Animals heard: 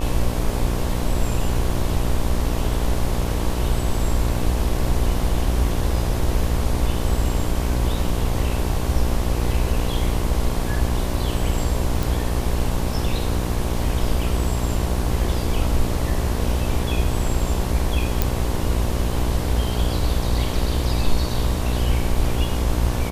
Hermit Thrush, Ovenbird, Red-eyed Vireo